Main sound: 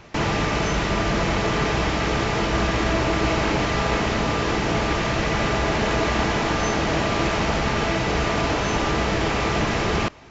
fan